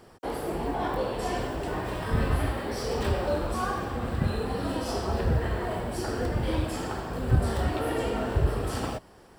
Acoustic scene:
crowded indoor